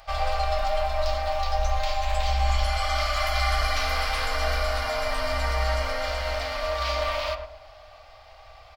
Made with reason + absynth mastered and mixed in Audition.Tried to make a unique heavenly sound so... enjoy :]
angel, vocal, synth, cinematic, trip, hell, female, demon, pad, ambience, chord, heaven, ghost